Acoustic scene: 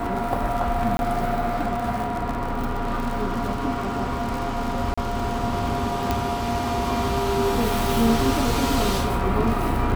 subway